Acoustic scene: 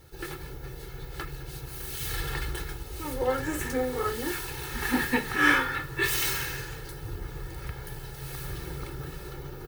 elevator